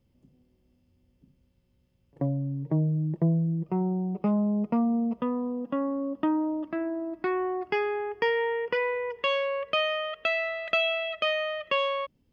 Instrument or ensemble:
electric guitar